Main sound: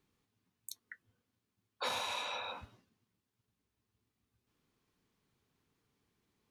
sigh